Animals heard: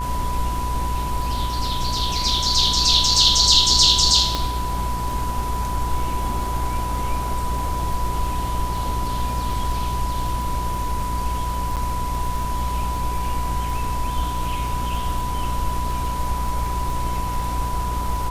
Ovenbird, Scarlet Tanager, Tufted Titmouse